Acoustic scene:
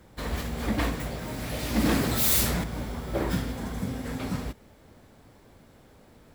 cafe